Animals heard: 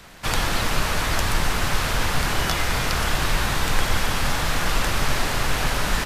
Winter Wren